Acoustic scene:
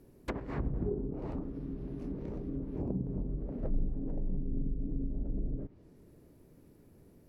elevator